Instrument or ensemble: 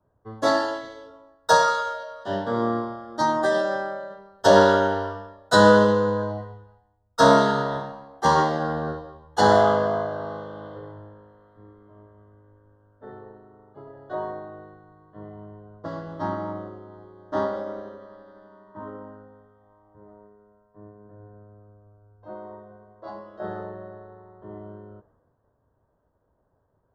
solo piano